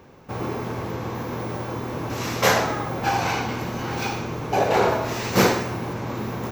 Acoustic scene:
cafe